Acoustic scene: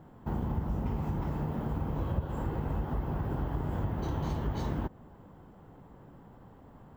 residential area